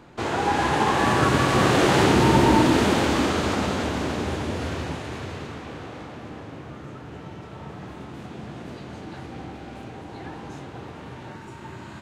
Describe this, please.
Wooden coaster
The sounds of a wooden roller coaster.
roller, amusement, Achterbahn, themepark, atmosphere, wooden, coaster, park, thrill, environment, wood